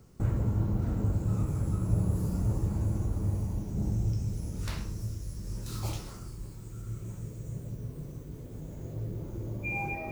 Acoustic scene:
elevator